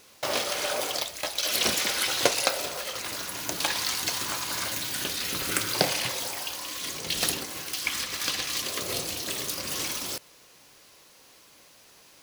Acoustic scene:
kitchen